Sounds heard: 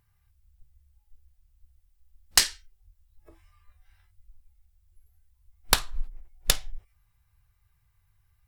hands